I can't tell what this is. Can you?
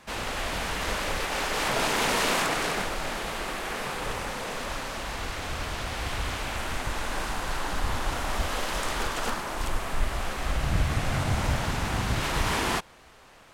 Waves at the beach
Recorded at the beach with some wind. Used a deadcat + H1